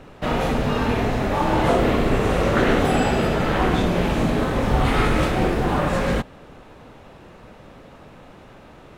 Entrance lobby, M&S Whiteley
In between sliding doors, one set to the store, another to the street. People walking past talking and people chatting and eating in the cafe upstairs.
Tascam DR-22WL, 40Hz HP, Roland CS-EM10